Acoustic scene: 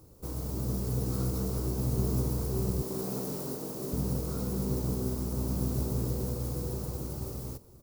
elevator